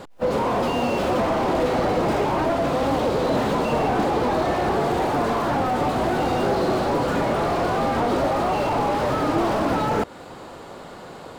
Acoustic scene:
crowded indoor